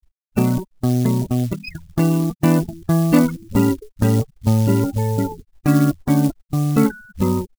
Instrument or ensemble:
acoustic guitar